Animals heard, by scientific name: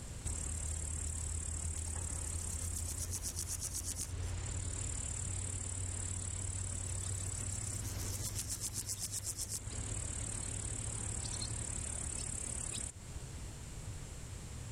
Pseudochorthippus parallelus